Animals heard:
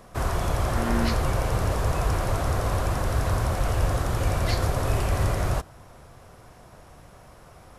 Red-winged Blackbird